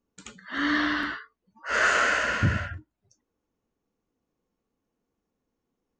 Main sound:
sneeze